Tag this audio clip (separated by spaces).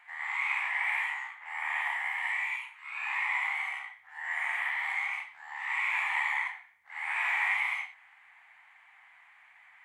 croak frogs pond